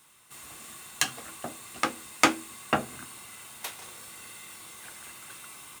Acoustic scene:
kitchen